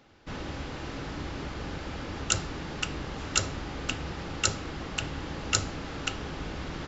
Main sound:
valve